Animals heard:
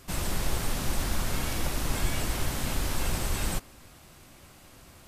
Golden-crowned Kinglet, Red-breasted Nuthatch